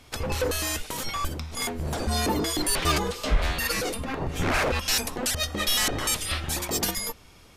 taken fast
noise, harsh, synth, synthesizer, modular